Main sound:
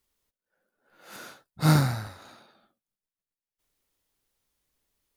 sigh